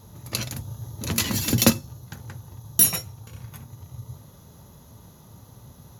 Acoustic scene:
kitchen